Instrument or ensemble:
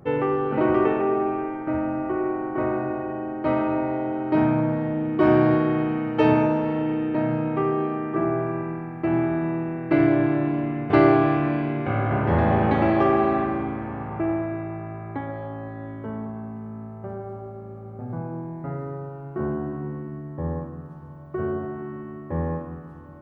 solo piano